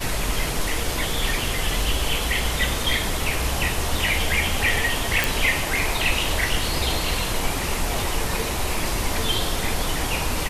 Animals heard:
Yellow-whiskered Greenbul